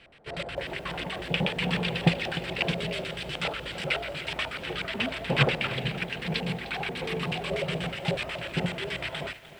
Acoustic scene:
kitchen